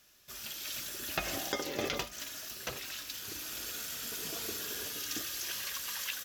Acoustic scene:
kitchen